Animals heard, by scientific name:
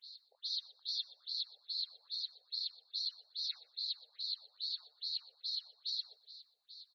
Cyclochila australasiae